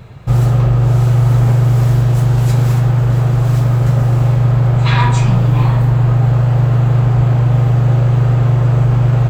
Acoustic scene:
elevator